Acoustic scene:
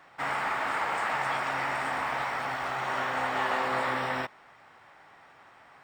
street